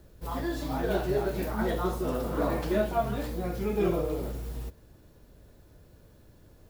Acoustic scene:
crowded indoor